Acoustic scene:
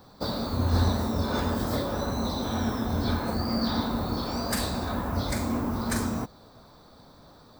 park